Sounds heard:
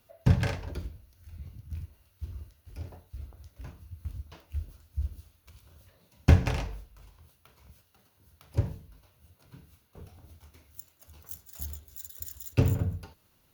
door open close, footsteps, keychain